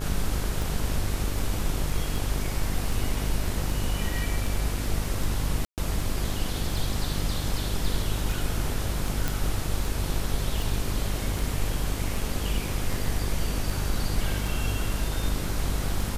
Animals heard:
American Crow, Hermit Thrush, Ovenbird, Red-eyed Vireo, Wood Thrush, Yellow-rumped Warbler